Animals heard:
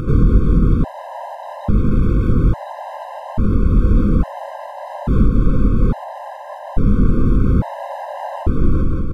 Red-eyed Vireo